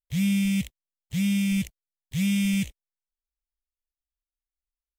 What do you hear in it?
cellphone vibrate hand hold loopable
Loopable recording of a Nexus 6 cell phone vibrating in my hand. Recorded with my Zoom H6.
alarm, buzz, cell, phone, vibrate